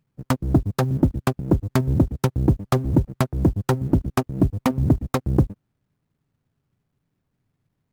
Groove 8-Audio
Made in Ableton with various synths and effects. groove synth fat layer beat phat 124bpm